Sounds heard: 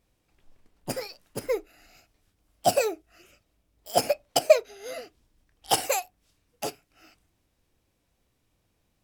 cough, respiratory sounds